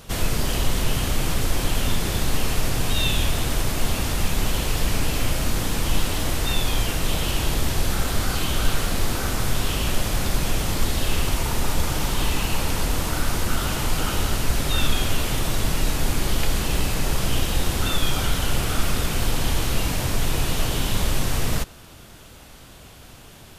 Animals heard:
American Crow, Blue Jay, Red-eyed Vireo